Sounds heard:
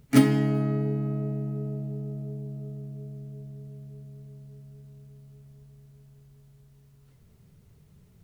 acoustic guitar, strum, guitar, plucked string instrument, musical instrument, music